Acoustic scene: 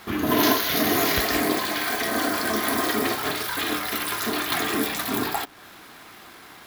restroom